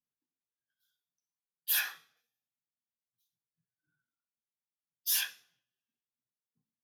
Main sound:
sneeze